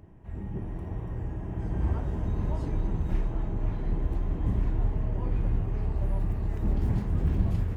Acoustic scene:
bus